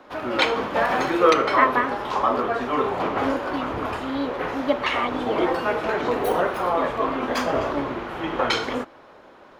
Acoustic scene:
restaurant